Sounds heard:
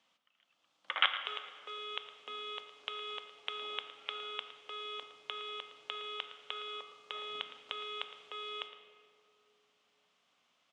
telephone, alarm